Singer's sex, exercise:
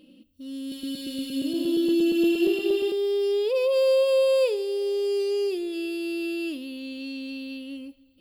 female, arpeggios